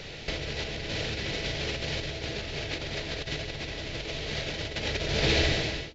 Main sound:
fan